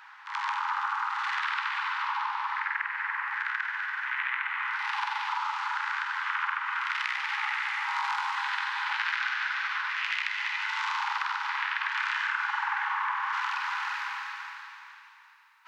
electronic reverberated pulses sequence
pulses, synthesizer, transformation